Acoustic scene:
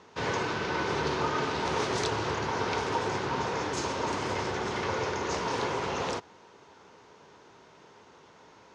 residential area